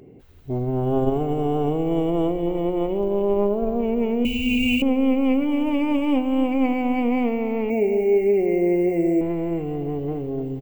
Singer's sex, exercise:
male, scales